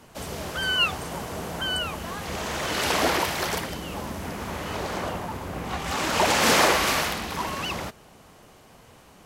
Aquaticparksf2009st
San Francisco Aquatic park 2009 near field recording of waves (small) and birds. In stereo.
ambient, bay, birds, california, field-recording, northern-california, san-francisco, stereo, water, waves